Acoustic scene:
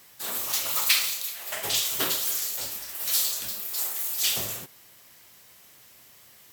restroom